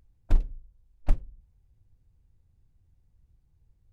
XY recording positioned @ the back seat facing front. Doors close at different times.